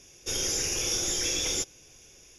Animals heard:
Buff-breasted Wren, Hauxwell's Thrush